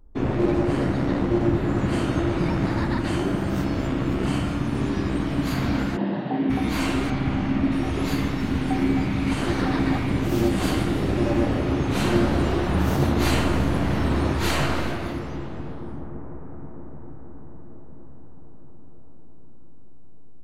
Decayed Breath
Sound design for short film on decay theme. Dark synth/laughs/breaths.
breath, Dark-synth, laughs